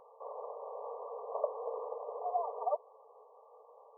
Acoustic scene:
car